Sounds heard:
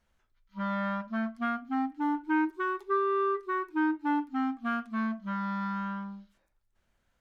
wind instrument and woodwind instrument, musical instrument, music